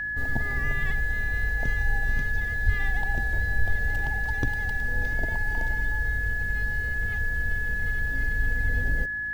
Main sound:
mosquito